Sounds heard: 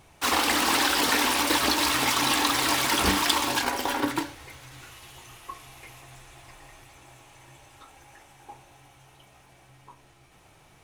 toilet flush, domestic sounds and home sounds